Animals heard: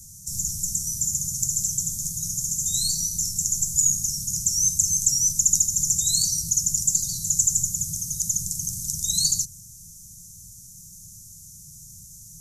Hawaii Akepa, Iiwi, Warbling White-eye